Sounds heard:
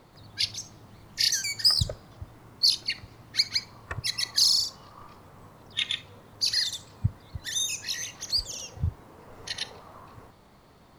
bird vocalization and bird call and bird song, bird, wild animals, animal